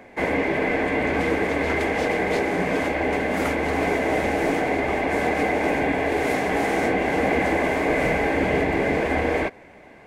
Train Sounds From a Sleeper Cabin on the Trans-Mongolian Railway
Loud, clunky railway noises heard within a small sleeper cabin on the world-famous Trans-Mongolian / Trans-Siberian Railway, chugging through Perm, a city and the administrative centre of Perm Krai, Russia, located on the banks of the Kama River in the European part of Russia near the Ural Mountains.
Recorded with a SONY ICD-UX560F
transport, vibrations, rail, rail-way, train, rail-travel, russian, travel, riding, old-train, railway, trans-siberian, rail-road, sleeper, mongolian, passenger-train, russia, chinese, mongolia, international-travel, china, adventure